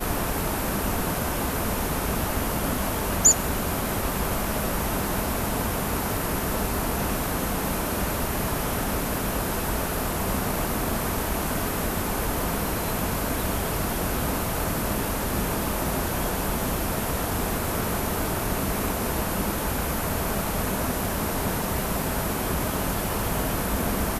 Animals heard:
Rock Wren, White-crowned Sparrow, unidentified bird